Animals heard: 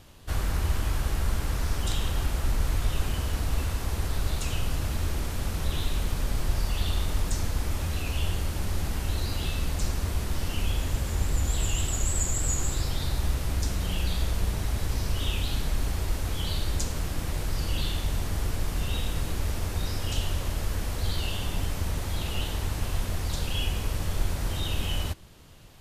Black-and-white Warbler, Eastern Chipmunk, Red-eyed Vireo